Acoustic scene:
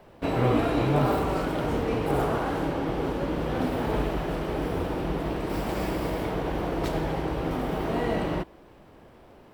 subway station